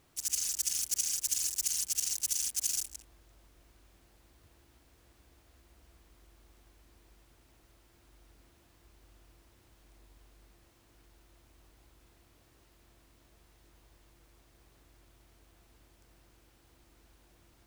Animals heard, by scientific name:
Gomphocerippus rufus